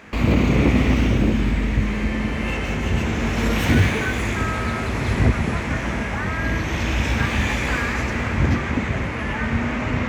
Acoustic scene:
street